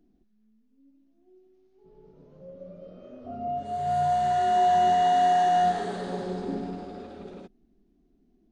I remixed these sounds for a motioncomic I created called: Kay & Gojiah... I didn't create these from scratch, instead, took stock sounds, remixing and fiddling with them until I felt satisfied.